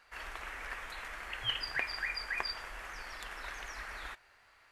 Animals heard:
Apapane, Warbling White-eye